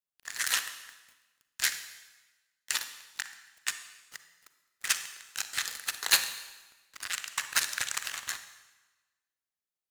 Matchbox Handling
Moving a small box of matches in my hands, grabbing and shaking it at various speeds. Around 20 matches are inside the box.
Recorded with Sennheiser ME 64 on Focusrite Scarlett.
If you use my sound I would love to see, how. If you like, share your project.
Box, Burning, Fire, Flame, Ignite, ignition, Light, Lighting, Match, Matchbox, Match-Box, Matches, Matchsticks, Moving, Phosphorus, Rattling, Starting